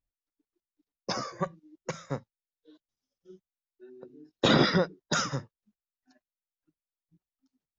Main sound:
cough